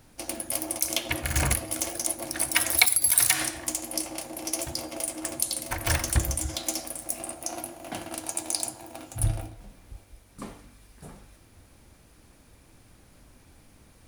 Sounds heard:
door open close, footsteps, keychain, running water